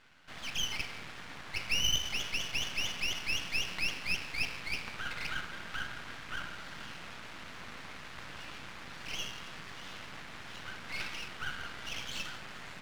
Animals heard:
American Crow, Blackburnian Warbler, Great Crested Flycatcher, Red-eyed Vireo